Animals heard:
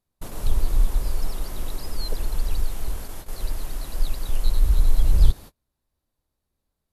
Eurasian Skylark